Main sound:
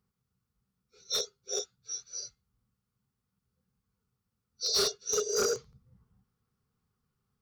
sniff